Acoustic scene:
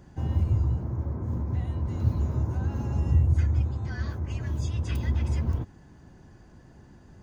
car